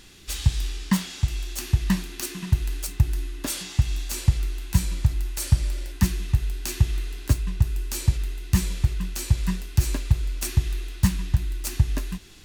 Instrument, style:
drum kit, latin